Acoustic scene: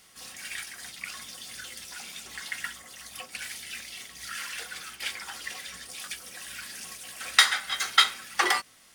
kitchen